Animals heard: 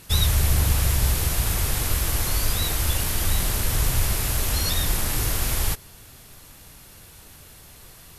Hawaii Amakihi